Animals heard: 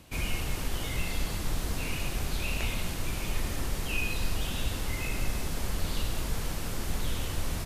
American Robin, Blue-headed Vireo